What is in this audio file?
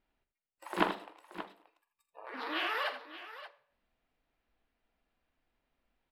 A sound I made for when the player exits enters and exits their inventory. Recorded using a ZoomH1 and edited in Adobe Audition.